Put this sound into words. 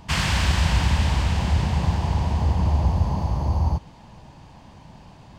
This starts of subtle low rumble into an intense abrasive thrust up sound, then back to a low rumble.